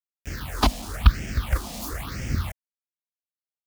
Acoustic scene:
street